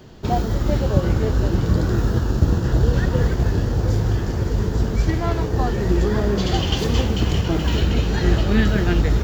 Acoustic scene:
residential area